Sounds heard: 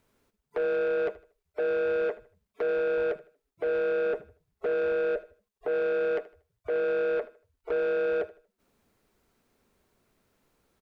telephone, alarm